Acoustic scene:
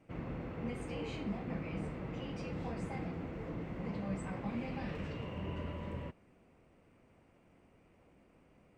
subway